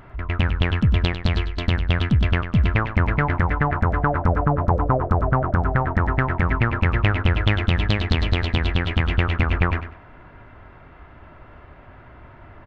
new stuff1
techno, fl-studio, loop